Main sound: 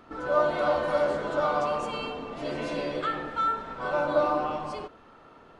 singing